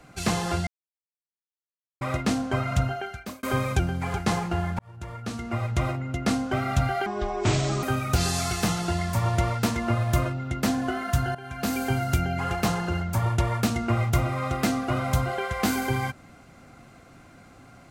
Loop EndlessCorridor 04
A music loop to be used in storydriven and reflective games with puzzle and philosophical elements.
Philosophical, Puzzle, Thoughtful, game, gamedev, gamedeveloping, gaming, indiedev, indiegamedev, loop, music, videogames